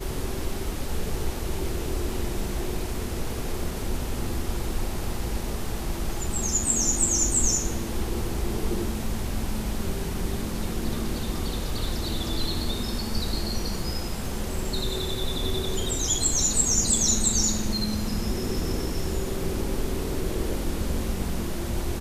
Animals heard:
Black-and-white Warbler, Ovenbird, Winter Wren